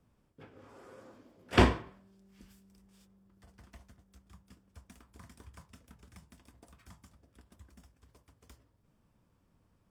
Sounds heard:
keyboard typing, wardrobe drawer open close